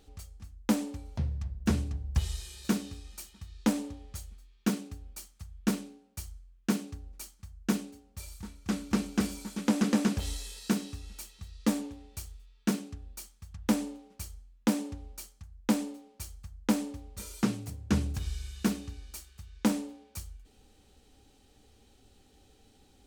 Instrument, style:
drum kit, rock